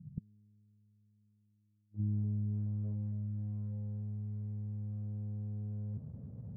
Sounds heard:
bass guitar, guitar, plucked string instrument, musical instrument, music